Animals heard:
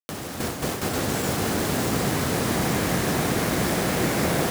Tufted Titmouse